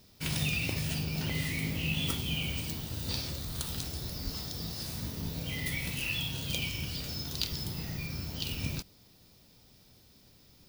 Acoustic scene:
park